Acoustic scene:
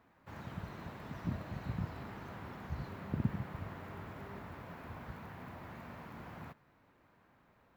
residential area